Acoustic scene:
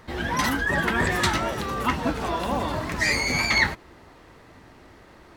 park